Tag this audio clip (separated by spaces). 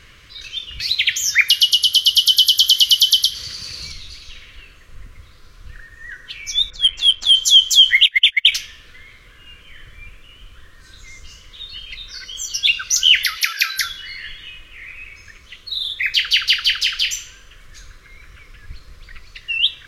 bird birdsong field-recording forest nature nightingale spring